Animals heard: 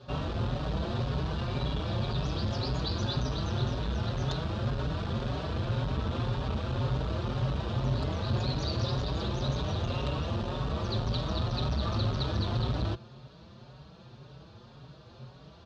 American Goldfinch, Swamp Sparrow